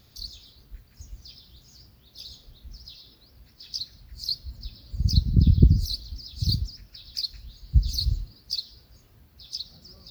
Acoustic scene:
park